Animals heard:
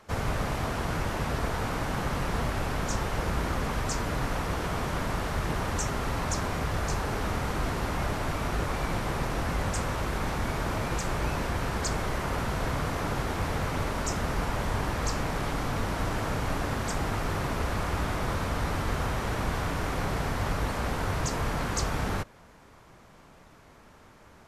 unidentified bird